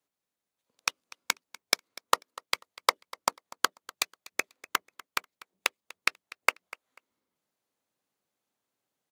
Claps02 FF053
One person clapping, medium tempo, slight tinny quality.
Clapping, claps, one-person-clapping